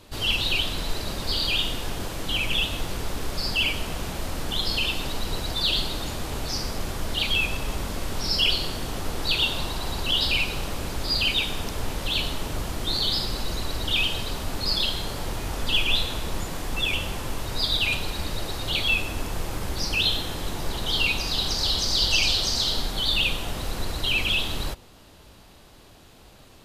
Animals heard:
Dark-eyed Junco, Ovenbird, Red-eyed Vireo